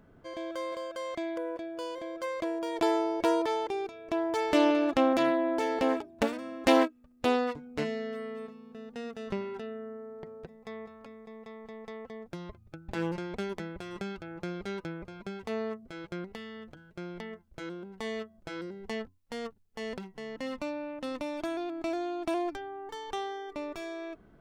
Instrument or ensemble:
acoustic guitar